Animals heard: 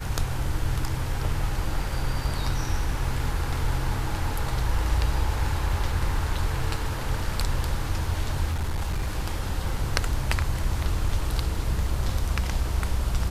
Black-throated Green Warbler